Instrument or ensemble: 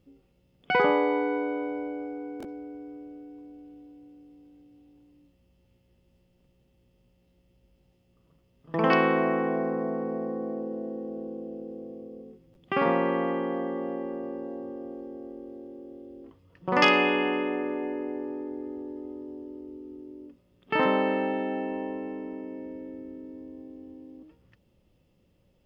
electric guitar